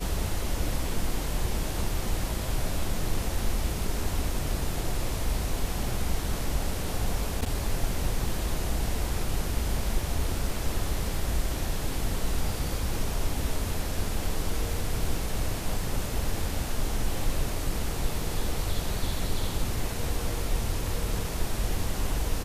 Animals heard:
Ovenbird